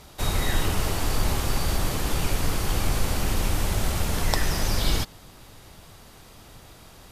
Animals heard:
Ovenbird, White-throated Sparrow